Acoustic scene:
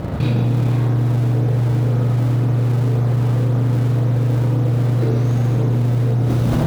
elevator